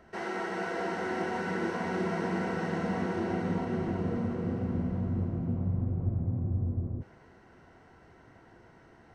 This sound was made entirely by processing a call from an Australian Magpie.
synthetic-atmospheres, woosh, descent, space, reverberant, atmospheric